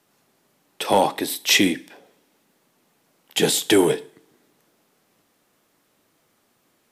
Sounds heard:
human voice